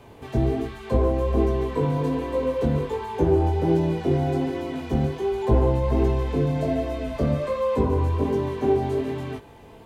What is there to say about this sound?
Background Music
background-music, guitar, music, percussions, shakers